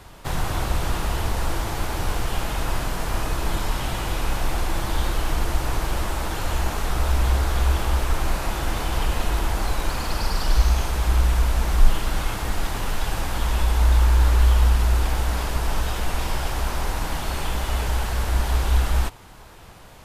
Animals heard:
Black-throated Blue Warbler, Red-eyed Vireo